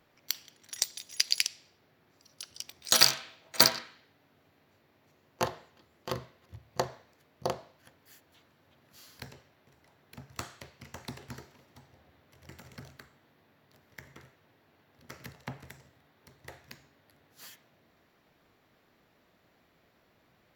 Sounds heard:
keyboard typing, keychain